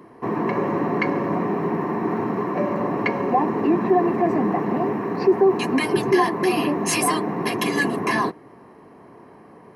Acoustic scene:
car